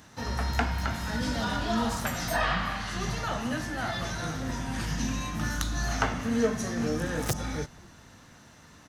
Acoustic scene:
restaurant